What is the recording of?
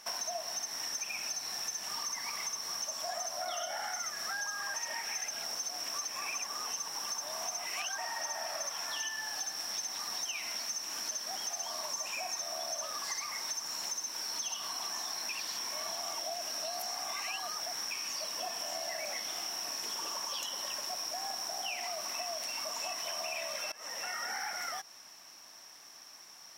Lokelani Ambience
This is a recording taken out my bedroom window early in the morning. You will hear doves, mynah birds, shama thrushes (the beautiful warbly one) and of course our "beloved" wild chickens.
hawaii, field-recording, birds, rooster